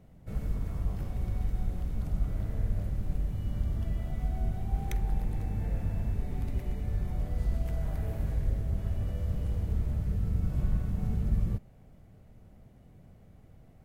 metro arrival recorded at tetuan station in barcelona, with a special low frequency. recorded with an edirol, at 16 bits.
barcelona, metro, transport